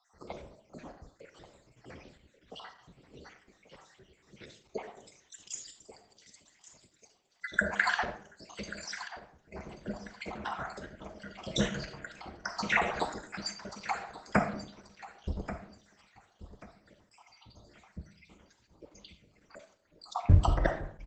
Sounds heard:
door open close, footsteps, keychain